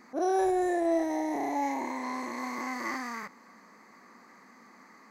The teenager phase of a growing monster.
Recorded using NGT-2 directly by laptop microphone in. Pitch shifted using Audacity.